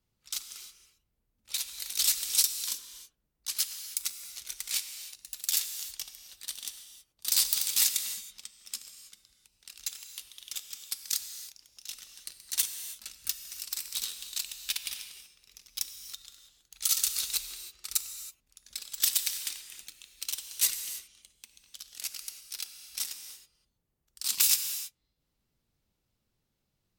props cutlery subtle handling noises of bunch of forks mono 8040
This sound effect was recorded with high quality sound equipment and comes from a sound library called Props Box which is pack of 169 high quality audio files with a total length of 292 minutes. In this library you'll find different foley recordings.
effect, forks, fork, cutlery, foley, noise, props, sounddesign, handle, sound, tape, prop, metal, design, handling, duct